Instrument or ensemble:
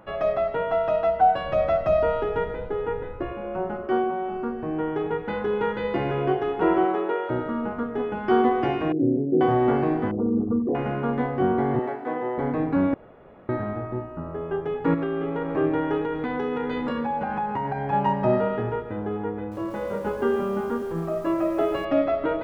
solo piano